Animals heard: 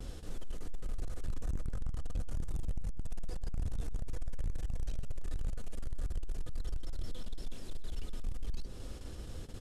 Hawaii Amakihi